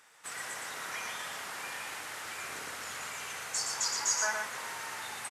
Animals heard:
Rufous-capped Warbler